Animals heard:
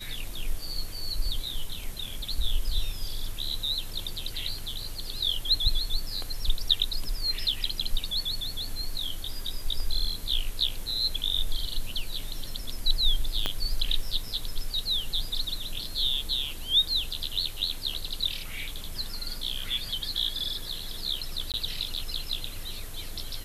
Eurasian Skylark, Hawaii Amakihi